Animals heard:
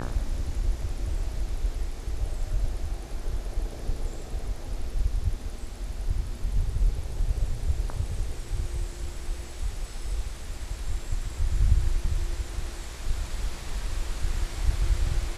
unidentified bird